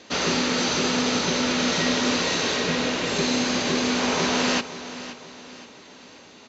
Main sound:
slide rail